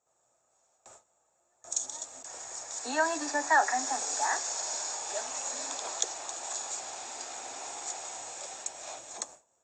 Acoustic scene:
car